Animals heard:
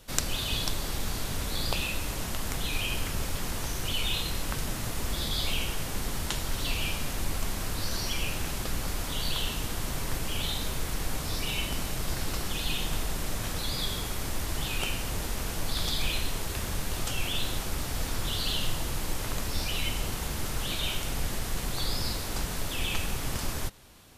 Ovenbird, Red-eyed Vireo